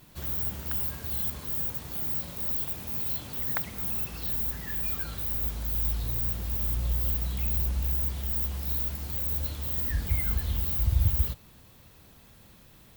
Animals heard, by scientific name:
Tettigettula pygmea